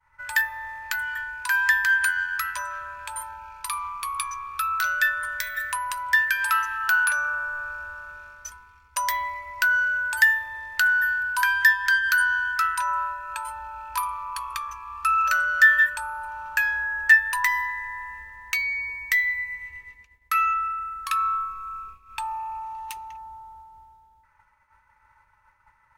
Stereo recording of a mechanical music box from a "KIDS II" infants toy. Recorded in my closet using a Rode NT4 X-Y stereo mic through a Korg D32XD recording desk.
kids-ii, music-box